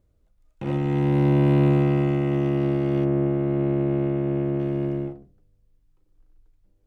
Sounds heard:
bowed string instrument, musical instrument, music